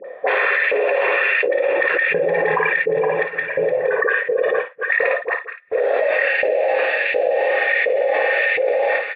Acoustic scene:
restroom